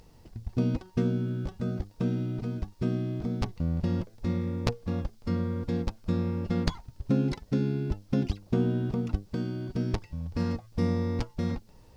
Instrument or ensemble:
acoustic guitar